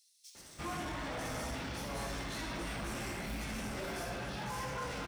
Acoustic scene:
cafe